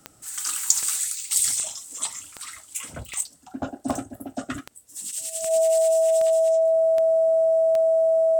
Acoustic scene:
kitchen